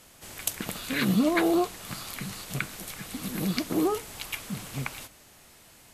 old cat eating
Old cat is eating her dinner.
Recorded with a Nikon CoolPix S6200.
sound, cat, chew, eating, pets, licking, pet, animal, eat, kitty, lick, old, chewing